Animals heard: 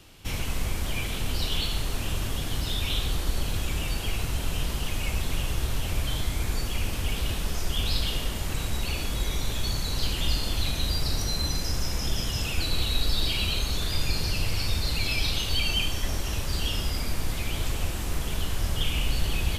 Black-and-white Warbler, Black-throated Blue Warbler, Eastern Wood pewee, Red-eyed Vireo, Rose-breasted Grosbeak, Winter Wren